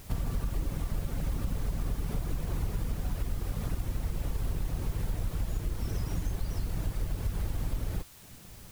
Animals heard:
Brown Creeper